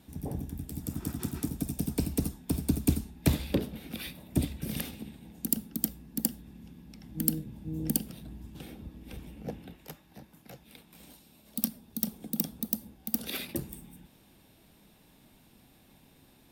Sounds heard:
keyboard typing